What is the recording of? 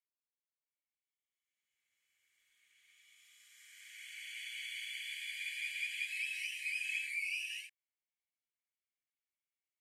bambu*bird3 REV
a convolution of two files: a bird chirping and two bamboo sticks being slapped together. the result was then reversed...
bamboo, chirp